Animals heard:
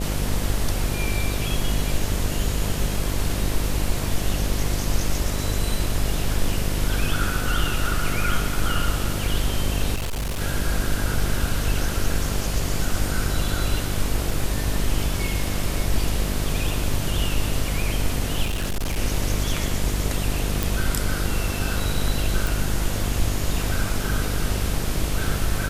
American Crow, Black-throated Green Warbler, Blackburnian Warbler, Hermit Thrush, Scarlet Tanager